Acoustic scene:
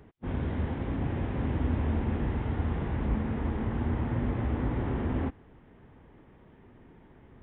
residential area